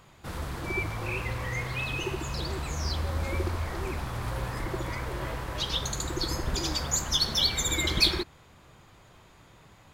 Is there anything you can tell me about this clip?
Kapturka w parku
This is common forest bird - Sylvia atricapilla which is singing in the park near the river. It was recorded in Kielce in Poland with Zoom H2N (xy).
ambiance, ambience, ambient, atmosphere, bird, birds, birdsong, cantando, city, field-recording, naturaleza, nature, pajaro, park, relaxing, singing, soundscape, spring, Sylvia-atricapilla